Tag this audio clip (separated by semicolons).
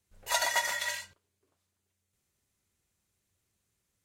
can; fall; jangle; junk; ring; trash